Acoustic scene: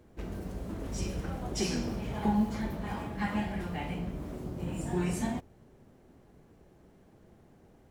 subway station